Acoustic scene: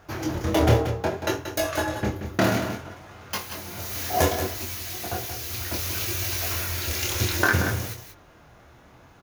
kitchen